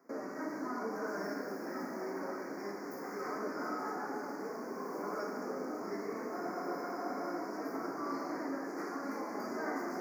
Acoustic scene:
restaurant